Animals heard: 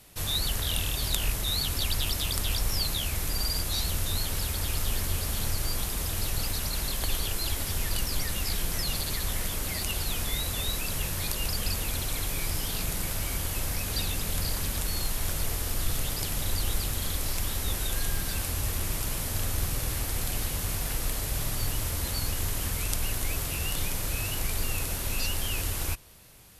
Eurasian Skylark, Hawaii Amakihi, Red-billed Leiothrix